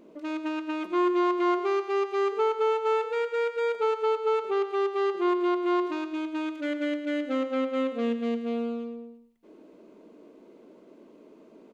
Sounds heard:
wind instrument and woodwind instrument, musical instrument, music